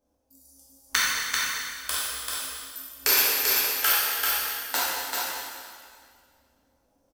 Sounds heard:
coin (dropping), domestic sounds and home sounds